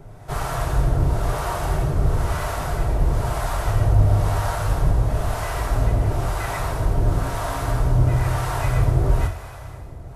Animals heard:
White-breasted Nuthatch